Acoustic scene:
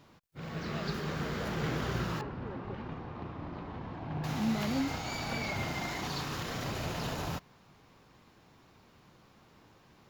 residential area